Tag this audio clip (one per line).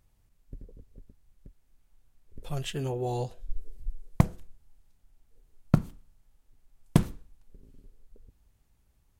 punch
wall